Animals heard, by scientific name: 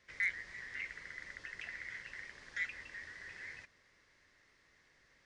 Boana bischoffi, Sphaenorhynchus surdus